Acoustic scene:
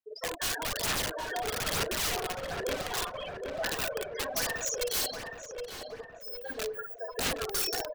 bus